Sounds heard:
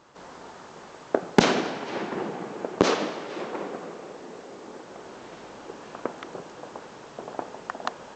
fireworks, explosion